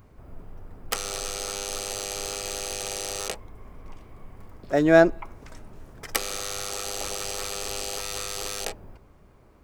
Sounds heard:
alarm, door, domestic sounds and home sounds